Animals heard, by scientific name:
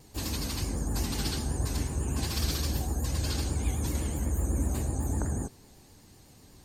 Gymnotympana varicolor